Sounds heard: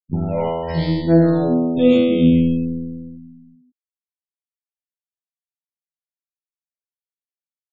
speech synthesizer, speech, human voice